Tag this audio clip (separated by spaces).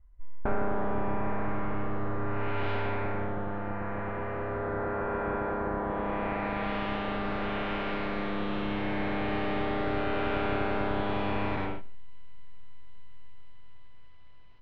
glitch circuit-bent noise